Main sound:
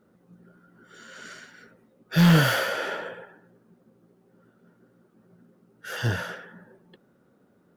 sigh